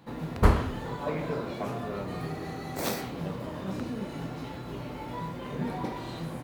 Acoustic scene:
cafe